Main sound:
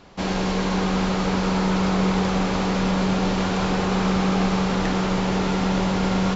pump